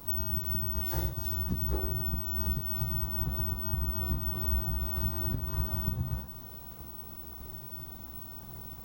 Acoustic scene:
elevator